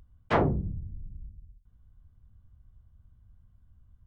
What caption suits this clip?
Sci-Fi Force Field Impact 15
A futuristic sound effect.
armor, charging, digital, electronic, future, generator, hit, impact, lab, laser, loading, off, propulsion, pulse, shield, space, tech, technology, warp